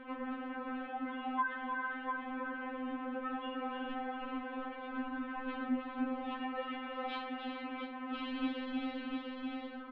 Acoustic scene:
residential area